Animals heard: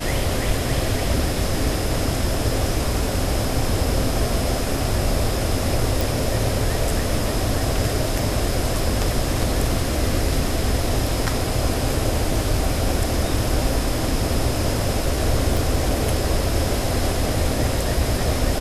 Northern Cardinal